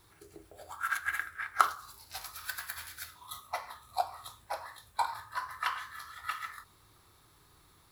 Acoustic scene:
restroom